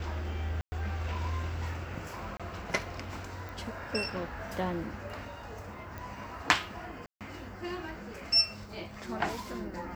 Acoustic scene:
crowded indoor